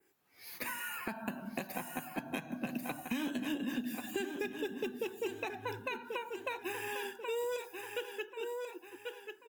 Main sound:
laughter